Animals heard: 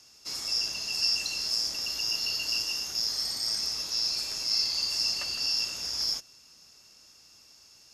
Hauxwell's Thrush